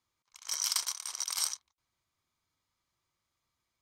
Glass marbles shaken in a small Pyrex bowl. Bright, glassy, grainy sound. Close miked with Rode NT-5s in X-Y configuration. Trimmed, DC removed, and normalized to -6 dB.